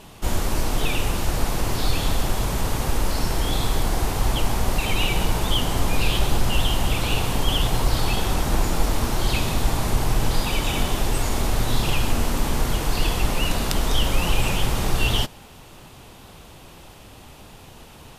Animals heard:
Red-eyed Vireo, Scarlet Tanager